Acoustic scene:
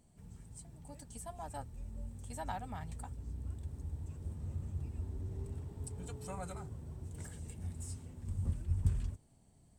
car